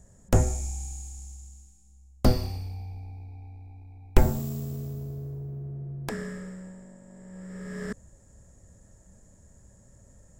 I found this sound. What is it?
Happy little kick drum beat